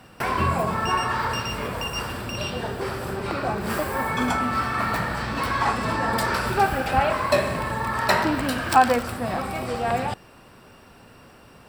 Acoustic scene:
cafe